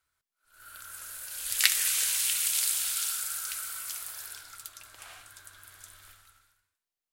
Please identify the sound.
water sea spray E03
A hose spray nozzle spraying while passing the mic. Can be used as sweetener for sea spray hitting the deck of a ship.
hose, sea-spray